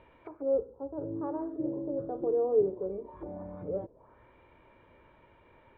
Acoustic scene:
crowded indoor